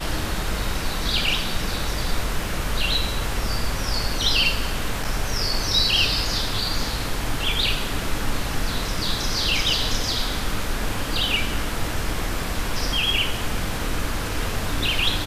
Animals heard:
Louisiana Waterthrush, Ovenbird, Red-eyed Vireo